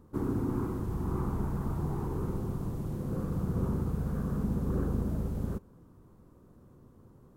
Lentokone, potkurikone, ylilentoja, yli / An aeroplane, passenger plane, propeller aircfaft, DC-3, Dakota, low overflights
Matkustajakone DC-3 (Dakota). Kone lähestyy, ylilentoja matalalla.
Paikka/Place: Suomi / Finland / Kouvola, Utti
Aika/Date: 04.04.1978